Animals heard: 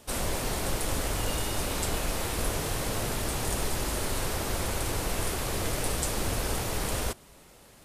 Hermit Thrush